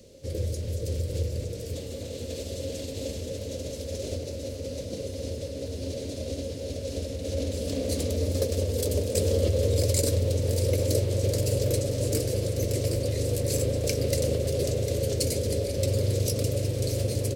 Panssarivaunut maastossa / Tanks on terrain, tracks creaking
Panssarivaunut kulkevat maastossa, telaketjut kitisevät.
Paikka/Place: Suomi / Finland
Aika/Date: 31.10.1984